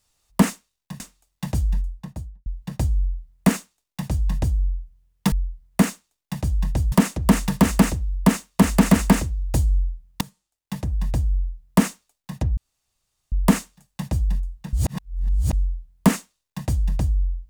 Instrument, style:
drum kit, hiphop